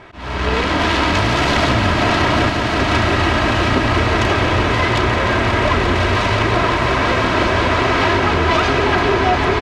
A car drives past on a Paris street.